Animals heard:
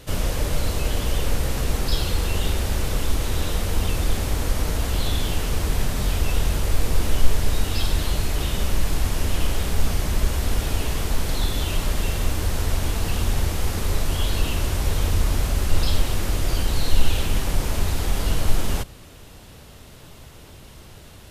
Blue-headed Vireo, Yellow-bellied Flycatcher